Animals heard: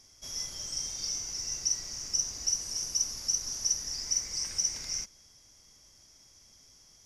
Amazonian Grosbeak, Black-faced Antthrush, Plumbeous Antbird, Plumbeous Pigeon, Solitary Black Cacique